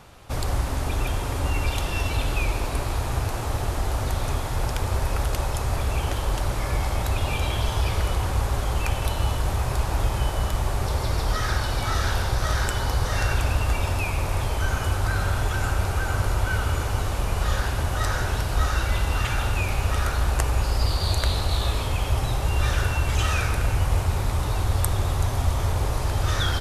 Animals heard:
American Crow, Baltimore Oriole, Common Grackle, Red-winged Blackbird, Swamp Sparrow, Wood Thrush